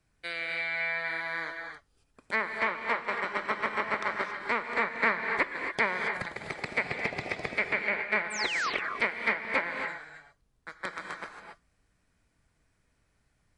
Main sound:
sheep or goat bleat